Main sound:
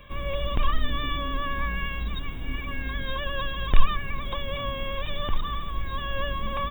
mosquito